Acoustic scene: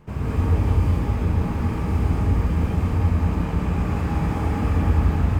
bus